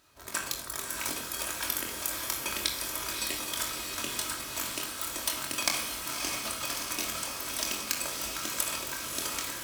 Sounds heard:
drip, liquid